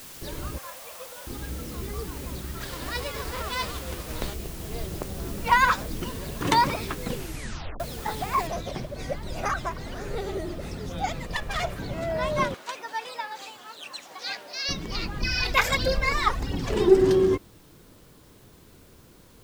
city park Tel Aviv
city park with playground in Tel Aviv Israel
PARK, Playground